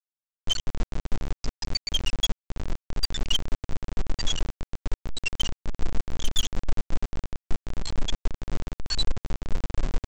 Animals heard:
Chimney Swift, Chipping Sparrow, Pine Warbler, Red-eyed Vireo